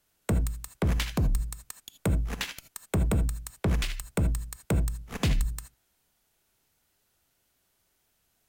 85bpm fx A+B Pattern
85bpm, beat, cheap, distortion, drum, drum-loop, drums, engineering, loop, machine, Monday, mxr, operator, percussion-loop, PO-12, pocket, rhythm, teenage